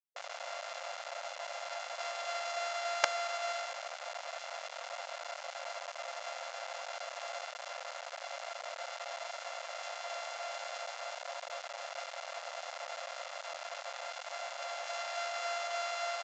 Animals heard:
Black-throated Green Warbler, Ovenbird